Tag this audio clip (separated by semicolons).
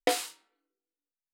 1-shot; drum; multisample; snare; velocity